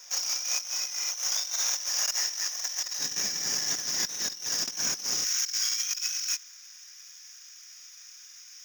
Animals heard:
Buff-throated Woodcreeper, Dusky-capped Flycatcher, Fasciated Antshrike, Hauxwell's Thrush, Piratic Flycatcher